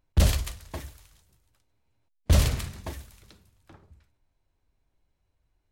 door wood old heavy kick open good impact 1 with rattle 1 without
door, heavy, impact, kick, old, open, rattle, wood